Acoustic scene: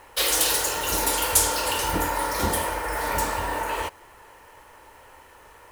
restroom